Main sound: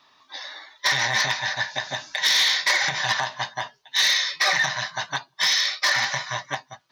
laughter